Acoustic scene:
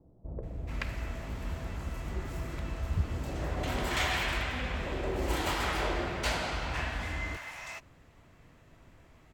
subway station